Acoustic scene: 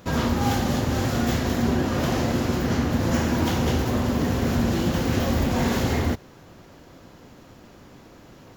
subway station